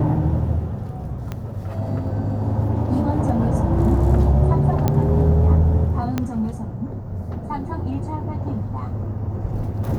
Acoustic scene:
bus